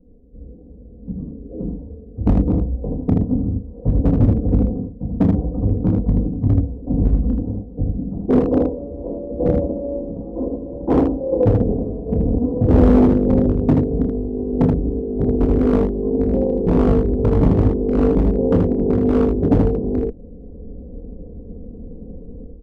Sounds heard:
coffee machine, keyboard typing, phone ringing